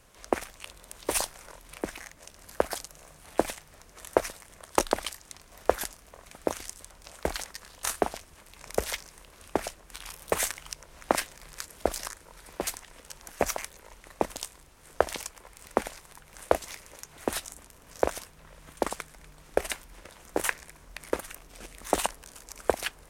Askeleet kadulla, mukulakivet / Footsteps, sedate, a man walking on cobblestones, a close sound
Mies kävelee rauhallisesti kadulla mukulakivillä, pysähdys. Sora kuuluu. Lähiääni.
Paikka/Place: Suomi / Finland / Lohja
Aika/Date: 14.11.1984
Askeleet, Cobblestone, Field-Recording, Finland, Finnish-Broadcasting-Company, Footsteps, Katu, Mukulakivi, Mukulakivikatu, Soundfx, Steps, Street, Suomi, Tehosteet, Walk, Yle, Yleisradio